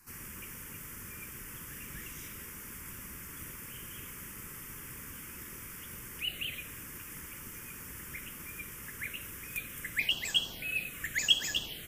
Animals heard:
Common Bulbul, White-browed Robin-Chat